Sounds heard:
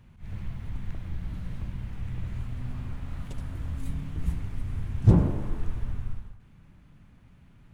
thump and thud